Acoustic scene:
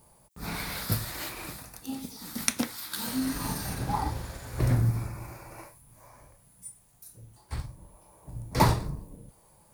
elevator